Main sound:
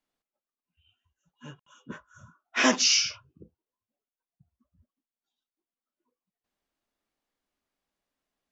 sneeze